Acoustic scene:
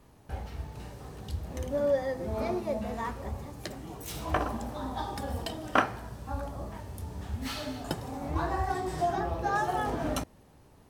restaurant